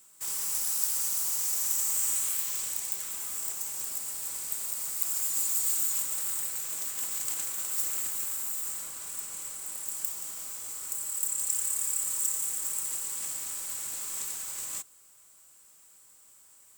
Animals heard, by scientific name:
Tettigonia cantans